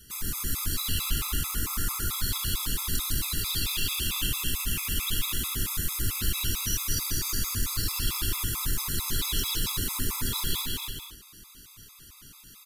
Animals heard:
Black-throated Green Warbler, Ovenbird, Red-eyed Vireo, Scarlet Tanager, Veery